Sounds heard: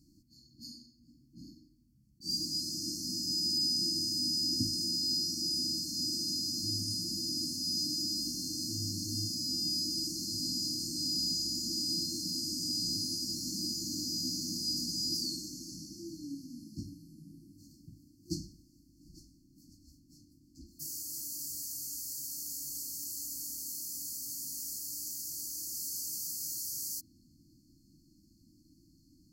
cutlery dishes, footsteps, running water, vacuum cleaner